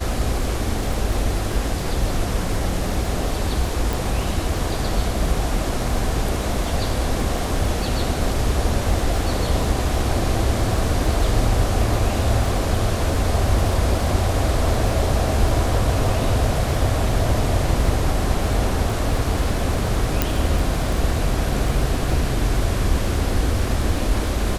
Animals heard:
American Goldfinch, Great Crested Flycatcher